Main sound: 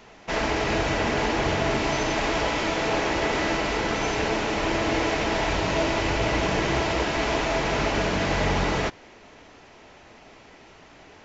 fan